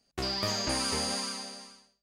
ob8-original 1
Oberheim OB-8 synthesizer chords.
chords, pads, synthesizer